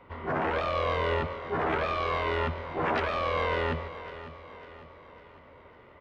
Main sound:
alarm